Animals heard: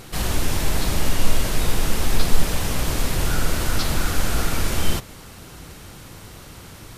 American Crow, Hermit Thrush, Unknown